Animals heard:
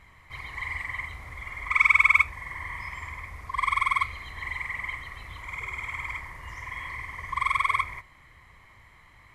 American Robin